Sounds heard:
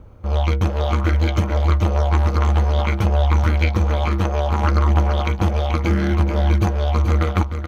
musical instrument, music